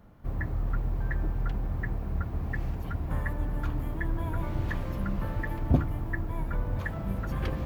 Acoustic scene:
car